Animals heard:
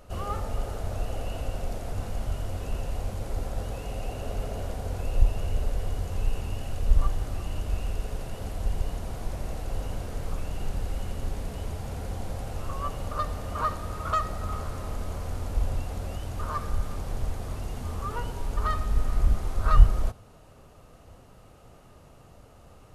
Canada Goose